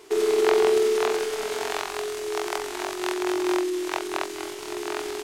made trmp wtr S48 06 RL BEAUTIFUL!!!
trumpet in the sink was the starting point - this is OLD.. 10-12 years old
beat, trumpet, processed